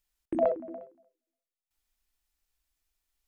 Synth ui interface click button positive
Synth, interface, button, ui, click, positive